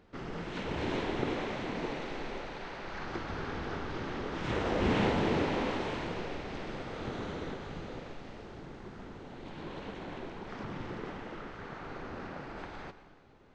Waves breaking on a sandy beach, at medium distance. Recorded on Barra del Rompido Beach (Huelva province, S Spain) using Primo EM172 capsules inside widscreens, FEL Microphone Amplifier BMA2, PCM-M10 recorder.
beach, field-recording, Spain, splash, surf, water, waves